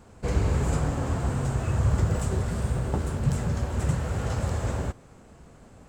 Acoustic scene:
bus